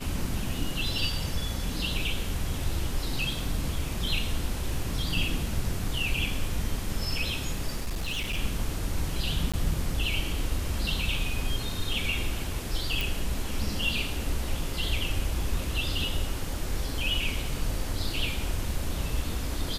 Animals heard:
Hermit Thrush, Ovenbird, Red-eyed Vireo